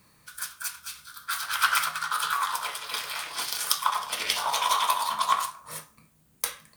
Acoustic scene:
restroom